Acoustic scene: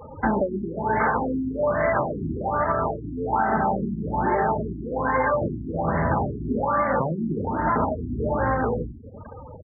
cafe